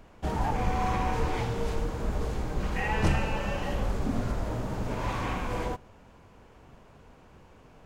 skyline rooftop with traffic, sheep bahhing, distant prayer from mosque +men voices int enter room and talk behind mic Dakar, Senegal, Africa
distant, traffic